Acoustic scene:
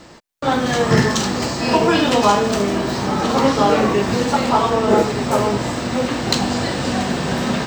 cafe